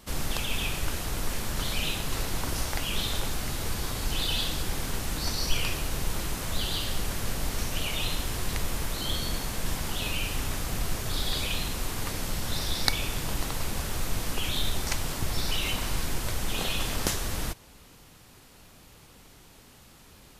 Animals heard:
Red-eyed Vireo